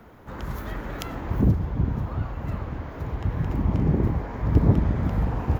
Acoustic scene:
street